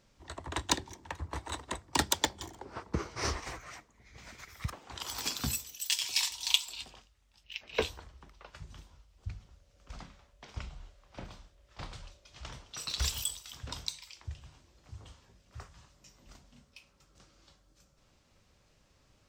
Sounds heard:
footsteps, keyboard typing, keychain